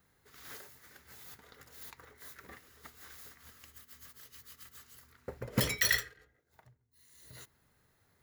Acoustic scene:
kitchen